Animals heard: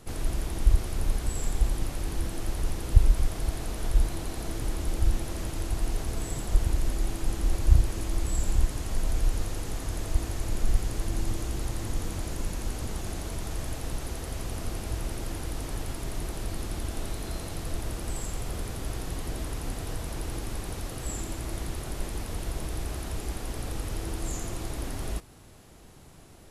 unidentified bird